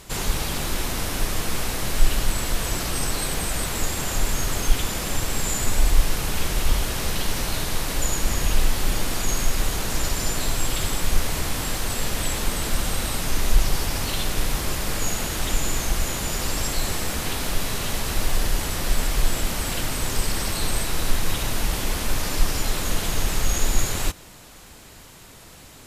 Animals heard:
Brown Creeper, Golden-crowned Kinglet, Mountain Chickadee, Western Tanager